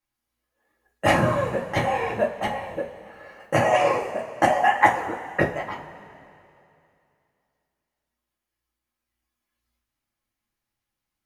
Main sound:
cough